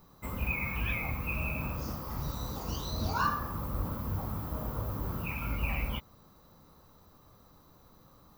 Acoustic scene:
park